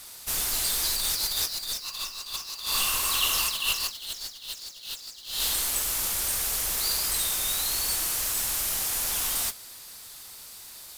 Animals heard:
Eastern Wood pewee, Ovenbird